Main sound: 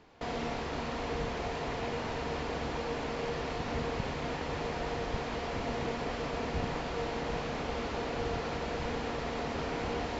fan